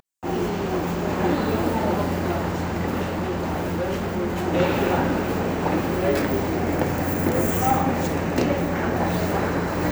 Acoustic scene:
subway station